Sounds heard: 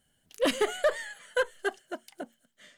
giggle, laughter, human voice